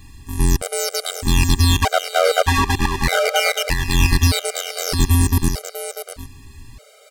dope acid sounds